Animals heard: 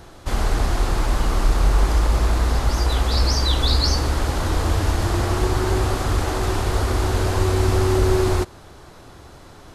Common Yellowthroat